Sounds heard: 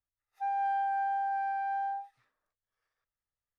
wind instrument and woodwind instrument, musical instrument, music